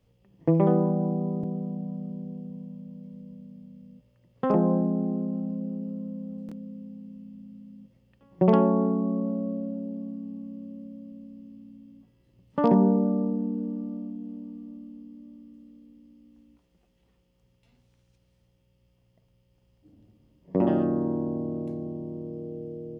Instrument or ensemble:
electric guitar